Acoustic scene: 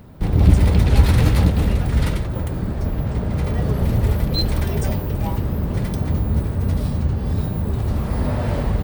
bus